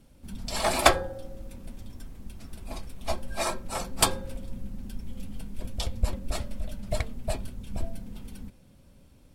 wood stove damper 01
I mess around with the damper on a wood stove as it burns. You can hear it heating up in the background.
scratch, metal, flame, bang, stove, fireplace, burn, pull, heat, fire, flames, burning